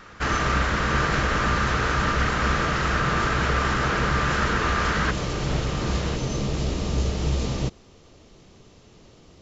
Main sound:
fan